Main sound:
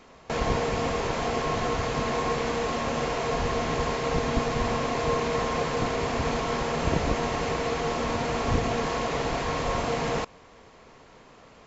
fan